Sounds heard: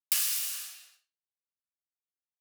hi-hat, cymbal, percussion, musical instrument, music